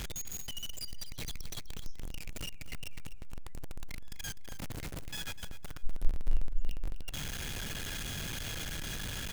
Beethoven Bird - self-explanatory. Three chirps: at beginning of recording, at -14 seconds and -4 seconds. Recorded with Tascam DR-40 and reprocessed to remove background noise. If anyone knows the species for this distinctive call, please post.